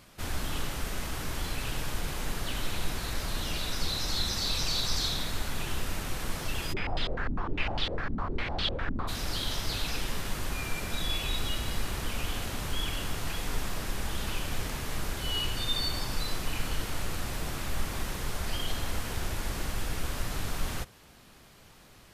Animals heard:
Blue-headed Vireo, Hermit Thrush, Ovenbird, Red-eyed Vireo